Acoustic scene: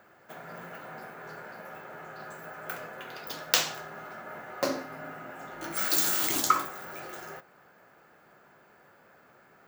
restroom